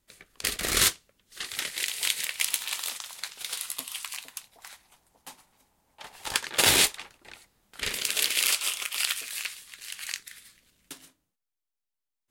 002 - Rip Page From Notebook & Toss in Trash
Field-Recording, Rustle, Crinkle, Paper, Rip